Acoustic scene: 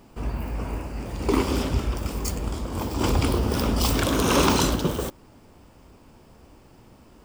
residential area